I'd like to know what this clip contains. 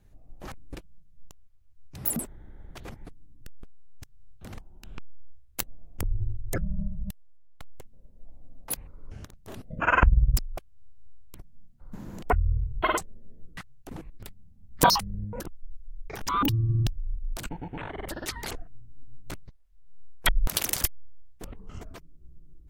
this is what seagulls sound like through dfx-Scrubby-VST's ears... Funny shkriekss here and there (remix of crk365's seagulls).
mangled, useless, funny